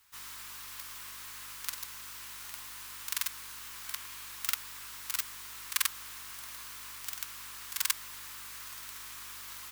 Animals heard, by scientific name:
Poecilimon zimmeri